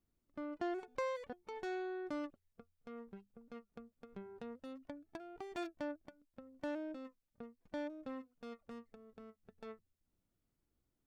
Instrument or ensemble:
acoustic guitar